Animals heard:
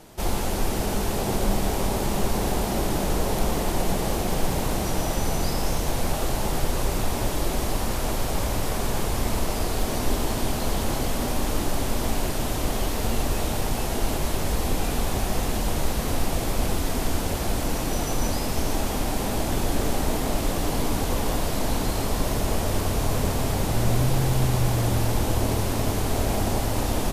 Black-throated Green Warbler